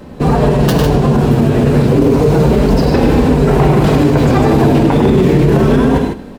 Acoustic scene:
subway station